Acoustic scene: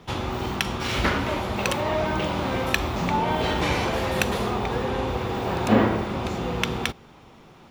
restaurant